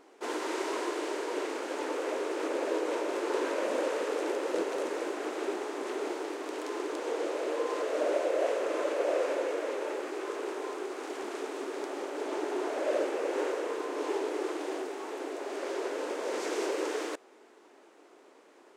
210523 1598 FR Blizzard
Blizzard !
This audio comes from a recording I made during a very windy day at Cap de la Chèvre (Brittany, France), to which I applied a hard low-cut filter to make it sound similarly as blizzard would.
Hope you like it !
howling, gust, strong, Alaska, blowing, soundscape, France, atmosphere, north-pole, Antarctic, south-pole, high-mountain, typhoon, rain, sand, storm, ambience, arctic, hurricane, Siberia, blizzard, field-recording, wind, howl, windy, snow, cyclone, ice, Brittany, Iceland